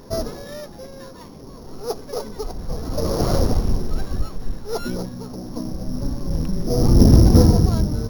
fireball excerpt
Recording of a coaster's final cycle. The fireball, recorded at the Okeechobee County Fair. Yup, My brother is definitely a ... You get the idea.
music, talk, winds, talking, velosity, speak, wind, speech, cough